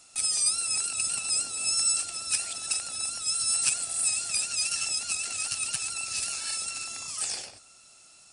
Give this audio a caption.
OP Bohrer 17
Geräusche aus einem Operationssaal: Drill noise with clinical operating room background, directly recorded during surgery
surgery, Theater, clinical, Ger, OP, Klinischer, Operationssaal, noise, Operating, OR, usche